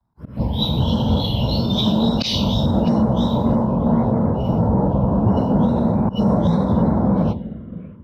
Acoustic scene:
park